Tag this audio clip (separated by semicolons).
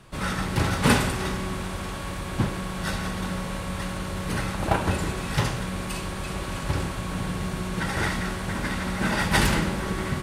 ambiance; field-recording